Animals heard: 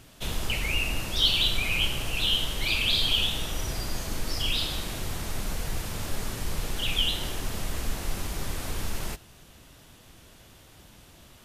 Black-throated Green Warbler, Red-eyed Vireo, Scarlet Tanager